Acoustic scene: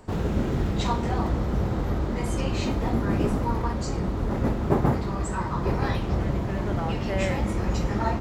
subway